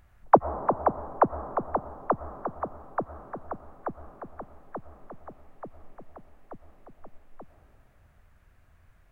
A long delayed 14 second stab.
All my own work.